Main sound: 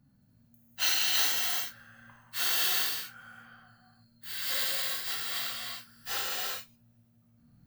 sniff